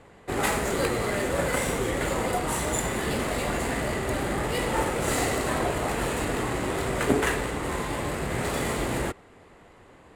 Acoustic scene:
crowded indoor